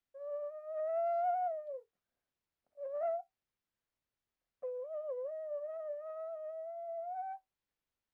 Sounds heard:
brass instrument, musical instrument, music